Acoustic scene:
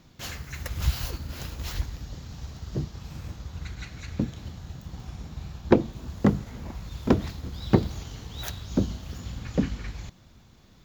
park